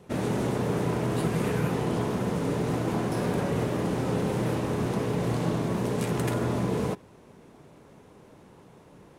A trip for the MExico City´s Metro. Un viaje por el metro de la CDMX.